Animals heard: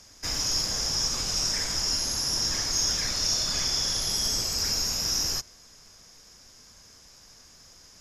Chestnut-winged Foliage-gleaner, Russet-backed Oropendola